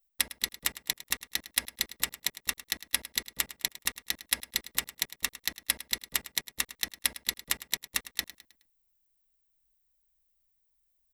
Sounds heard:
clock, mechanisms